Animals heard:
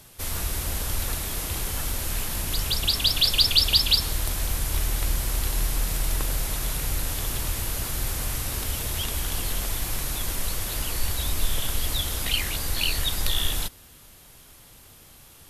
Erckel's Francolin, Eurasian Skylark, Hawaii Amakihi